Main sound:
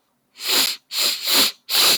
sniff